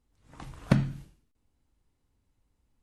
Closing a 64 years old book, hard covered and filled with a very thin kind of paper.
book, household, lofi, loop, noise, paper, percussive